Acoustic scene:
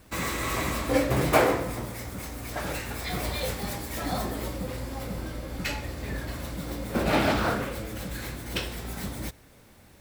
cafe